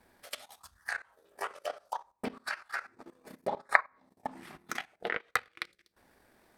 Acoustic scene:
restroom